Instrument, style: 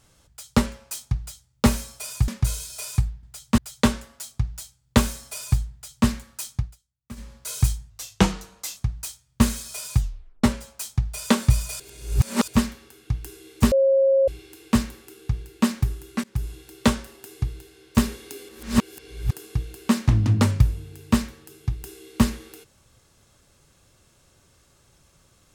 drum kit, rock